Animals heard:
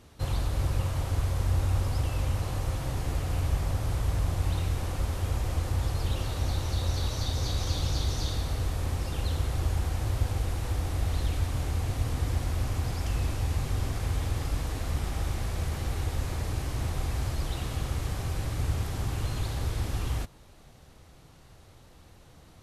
Ovenbird, Red-eyed Vireo